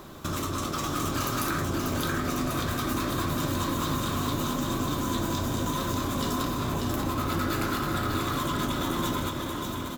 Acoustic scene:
restroom